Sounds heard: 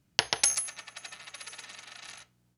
coin (dropping), domestic sounds and home sounds